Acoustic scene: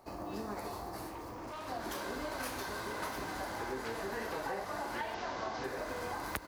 crowded indoor